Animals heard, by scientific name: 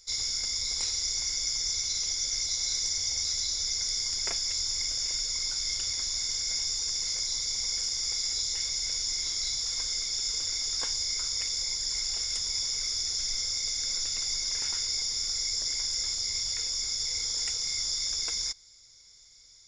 Dendropsophus cruzi